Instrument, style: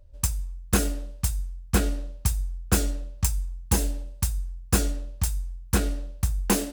drum kit, rock